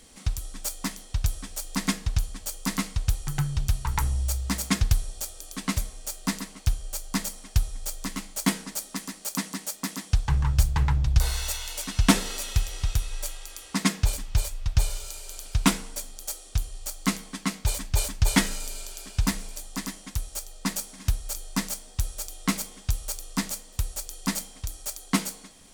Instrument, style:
drum kit, jazz